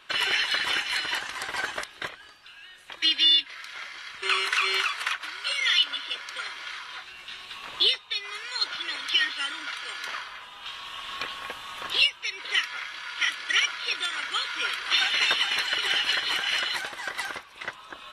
truck toy 191210
19.12.2010: about. 20.40. speaking and moving truck toy. Carrefour supermarket in Poznan. Franowo Commercial Center in Poznan.